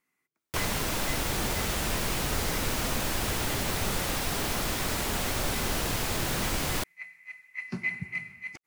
Ticking Time bomb
A sound that is a BIT like a bomb. made with an alarm clock and lego
army, field-recording, robotic